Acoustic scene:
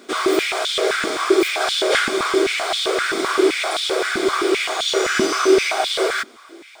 subway